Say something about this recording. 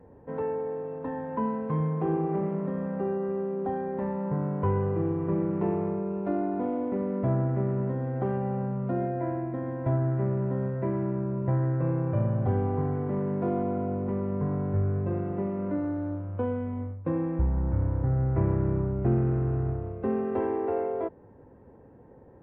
Piano country music
cinematic, music, atmosphere, ambience, country, dark, Piano